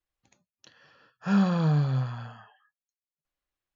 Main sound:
sigh